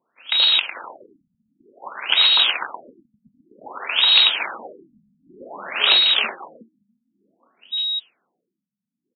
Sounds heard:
applause, human group actions